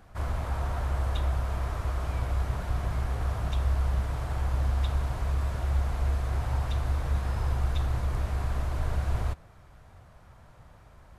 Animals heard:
Red-winged Blackbird